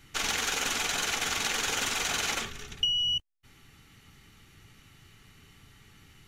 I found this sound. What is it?
Using the JB LUXX money counter this sound effect was recorded using the V8 Sound Card and an omnidirectional patterned condenser mic.
counting, money, OWI